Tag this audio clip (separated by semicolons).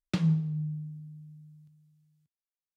drum; drumset; high; kit; pack; realistic; set; tom